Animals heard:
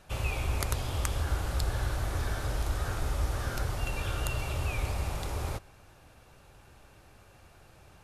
American Crow, Baltimore Oriole